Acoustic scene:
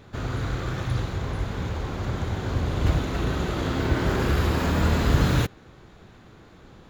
street